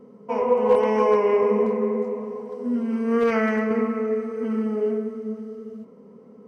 scream and moaning, with echo and low-pitched. Recorded inside the old cistern of the Reina (Badajoz province, S Spain) castle. Primo EM172 capsules inside widscreens, FEL Microphone Amplifier BMA2, PCM-M10 recorder.